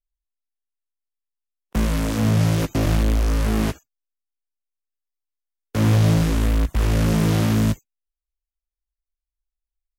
HUGE BASS
edm, LFO, Dub, free-bass, dubstep, low, Wobbles, effect, wobble, sub, bass